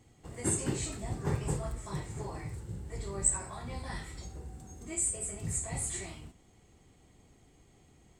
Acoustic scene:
subway